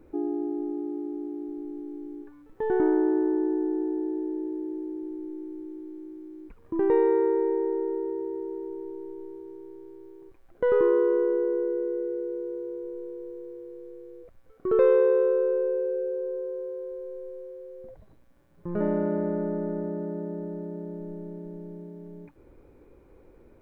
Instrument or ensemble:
electric guitar